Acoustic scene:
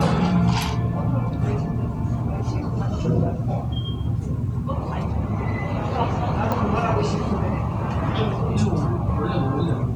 cafe